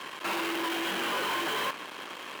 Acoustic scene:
street